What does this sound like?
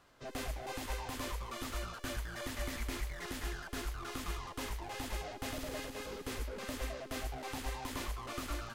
This sample was inspired by Flick3r's Nephlim Sample.I Used TS 404,3OSC and Buzz Generator for this.EDIT: This Sound was done with FL-Studio 6. XXLThanks to Flick3r,his Sounds keep me inspired!!!